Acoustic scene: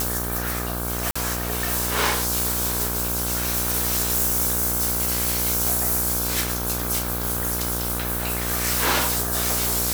restroom